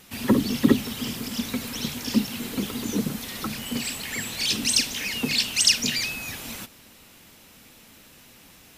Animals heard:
White-browed Sparrow-Weaver